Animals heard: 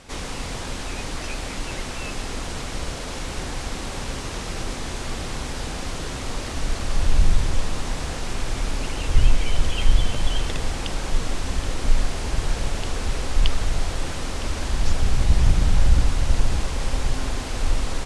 Chinese Hwamei, Hawaii Amakihi